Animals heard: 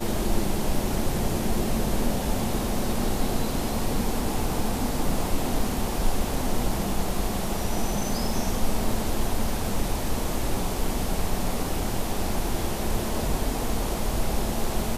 Black-throated Green Warbler, Yellow-rumped Warbler